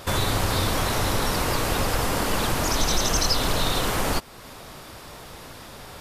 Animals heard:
Dusky Flycatcher, Mountain Chickadee